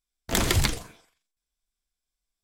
An artificially designed user interface sound with a mechanical aesthetic from my "UI Mechanical" sound library. It was created from various combinations of switches, levers, buttons, machines, printers and other mechanical tools.
An example of how you might credit is by putting this in the description/credits:
And for more awesome sounds, do please check out the full library or SFX store.
The sound was recorded using a "Zoom H6 (XY) recorder" and created in Cubase in January 2019.